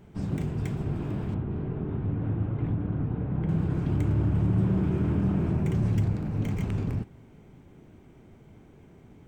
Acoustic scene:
bus